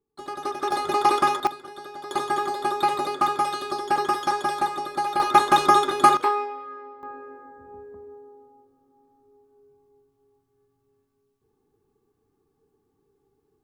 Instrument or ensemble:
dan tranh